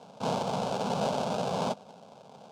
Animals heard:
Red-eyed Vireo, Veery